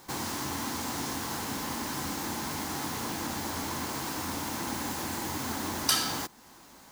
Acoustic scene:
restaurant